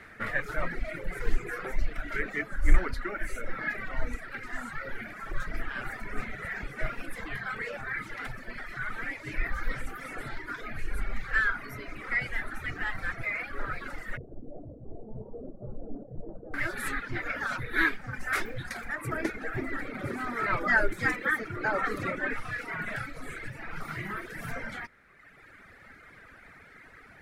This is a recording I made with a Zoom H4N while waiting for a flight at Logan Airport in Boston. It's fairly long. and I wandered around the departure lounge with the recorder running, just picking up whatever was going on. There are conversations, miscellaneous chatter and an airport announcement.
announcement, airport, field-recording